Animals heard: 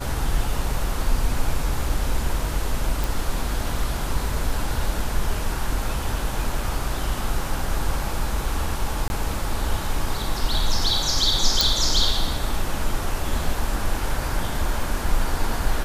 Ovenbird